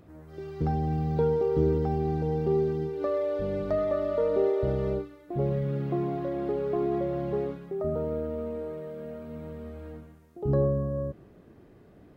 Melodic wistful tune with a romantic feel. Intro or theme music or interlude.
Dance, Love, Film, melodic, Wistful, Romantic, Theme, Movie, Waltz, Interlude, Transition